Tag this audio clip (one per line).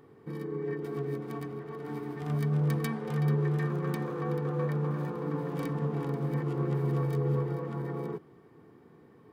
ambient
pad